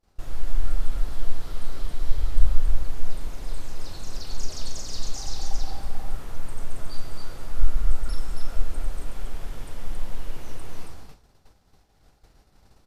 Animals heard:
American Crow, American Robin, Hairy Woodpecker, Ovenbird